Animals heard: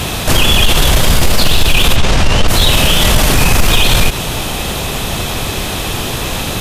Red-eyed Vireo, Tufted Titmouse